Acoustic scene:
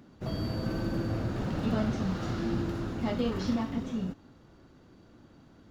bus